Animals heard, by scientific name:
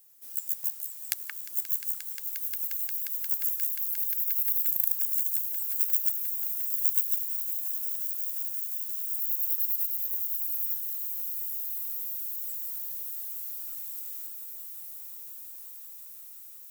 Chorthippus jacobsi